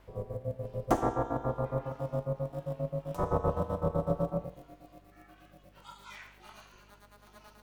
Spring in workshop
The sound is heavily processed, as it's being played through another student's system. You can also hear people in the workshop talking and laughing. Recorded April 24, 2013 using a Zoom H2.